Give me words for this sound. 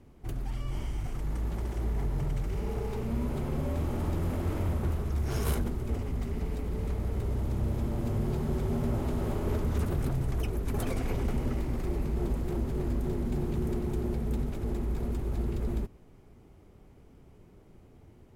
uaz469 inside 061015
Recording from inside the car named UAZ 469, russian military jeep. Car is going in late morning in city with calm traffic.
engine, city, car, field-recording, traffic